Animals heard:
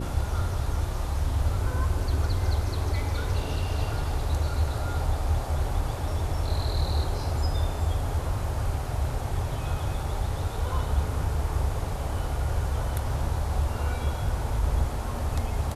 American Robin, Canada Goose, Red-winged Blackbird, Song Sparrow, Swamp Sparrow, Wood Thrush